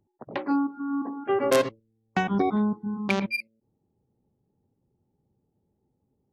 CASIO SK BRAINGLITCH
Loop created by a casio SK series with a clock bending to it's sound computer. it was not edited by any means, exept for being cut to a single repetition of what this keyboard was repeating.